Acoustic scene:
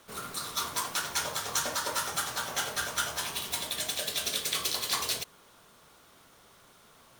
restroom